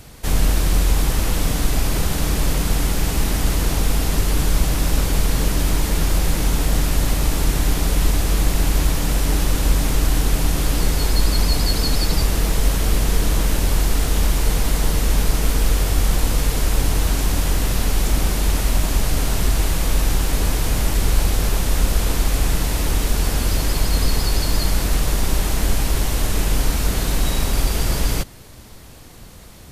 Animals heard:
Winter Wren, Yellow-rumped Warbler